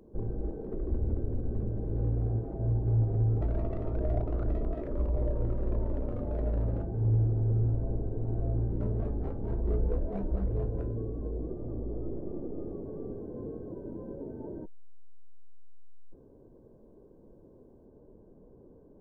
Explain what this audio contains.
Emergency landing on an alien planet. It's a stormy ice planet.
2 Synthesizers used:
V-Station, Firebird (a good freeware synth)